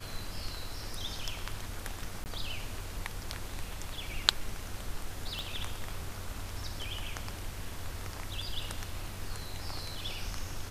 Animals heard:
Black-throated Blue Warbler, Red-eyed Vireo